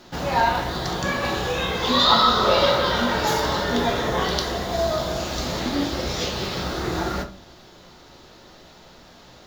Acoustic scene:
park